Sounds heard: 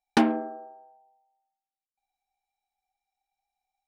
snare drum, drum, percussion, musical instrument, music